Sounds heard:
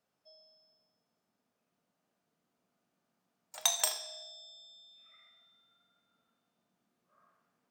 doorbell, door, domestic sounds and home sounds, alarm